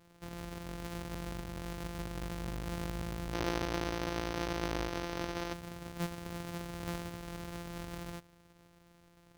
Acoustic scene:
bus